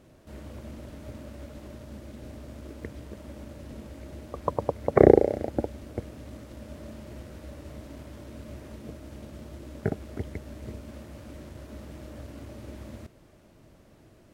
A bubbly gurgle. Writing descriptions for these is hard.
bubble, guts, human, stomach